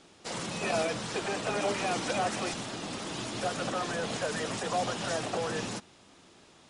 san bruno fire2010 mono
A recording of a neighborhood fire caused by a gas explosion in San Bruno Ca. USA 2010
California, communication, co-operation, destruction, disaster, emergency, field-recording, fire, fire-men, fire-women, radio, san-Bruno, water